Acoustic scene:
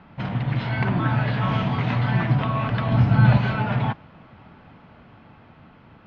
restaurant